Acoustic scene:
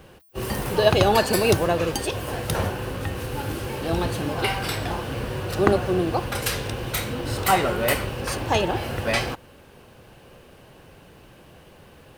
restaurant